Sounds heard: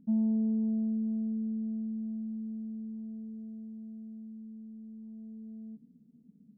bass guitar, guitar, plucked string instrument, musical instrument, music